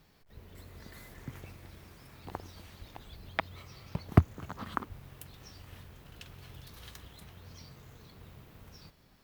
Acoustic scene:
park